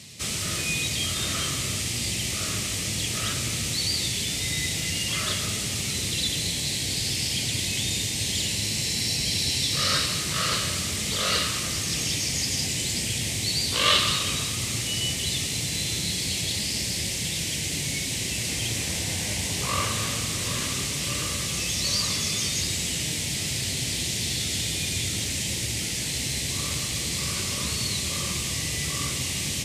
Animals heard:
Black-throated Blue Warbler, Common Raven, Eastern Wood pewee, Hermit Thrush, Northern Parula, Pine Warbler, Red-eyed Vireo